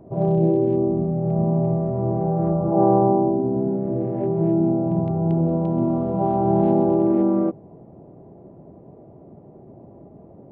Processed Synth Chord Progression
Synth Processed Experimental Drone Ambient Atmosphere
Processed, Experimental, Atmosphere